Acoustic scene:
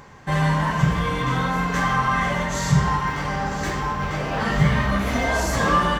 cafe